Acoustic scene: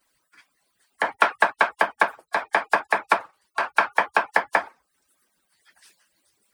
kitchen